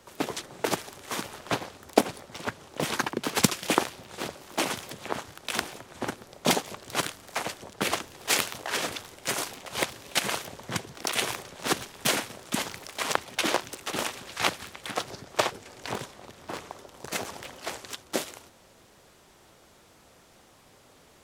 walking fast inside a forest